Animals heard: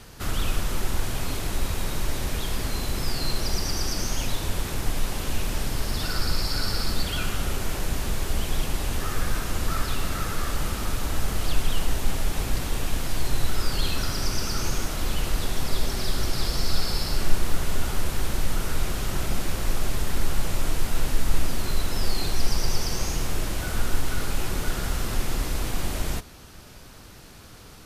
American Crow, Black-throated Blue Warbler, Ovenbird, Pine Warbler, Red-eyed Vireo